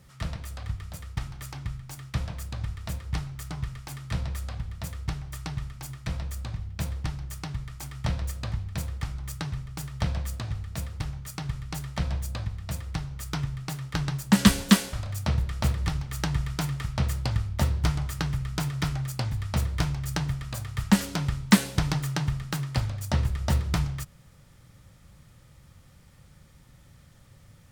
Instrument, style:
drum kit, latin